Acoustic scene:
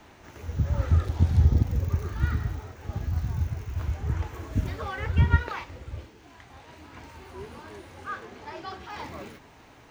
park